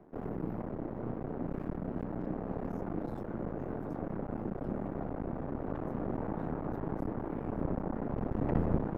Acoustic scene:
car